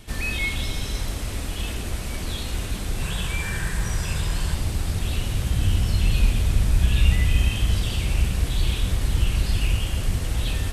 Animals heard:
Red-eyed Vireo, Wood Thrush